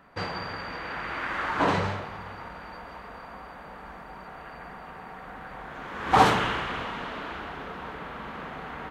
18092014 s3 under flyover 002
Fieldrecording made during field pilot reseach (Moving modernization
project conducted in the Department of Ethnology and Cultural
Anthropology at Adam Mickiewicz University in Poznan by Agata Stanisz and Waldemar Kuligowski). Under the S3 flyover in Świebodzin (on the crossroad with the national road no. 92).
car, lubusz, street, noise, fieldrecording, wiebodzin, traffic, road, flyover, poland